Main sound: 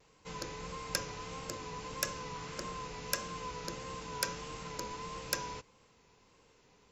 valve